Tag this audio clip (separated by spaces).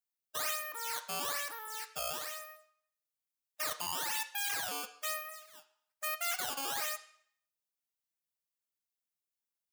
dry noodling physical-modelling-synthesis saxophone-emulation SoprSax windcontroller Yamaha-VL70-m